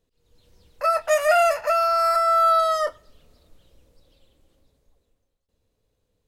Rooster crowing
field-recording, Rooster, ambience